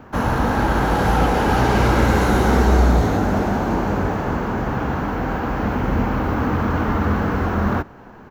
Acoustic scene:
street